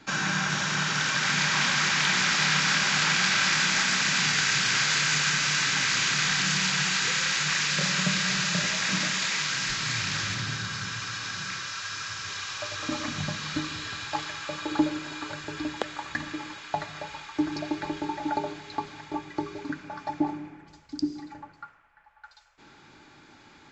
No secrets here. I took a trip to the bathroom and let some water flowing while recording the sound with my mp3 player. Then I processed the sound in the PC, mixing some parts and layers and finally adding some reverb.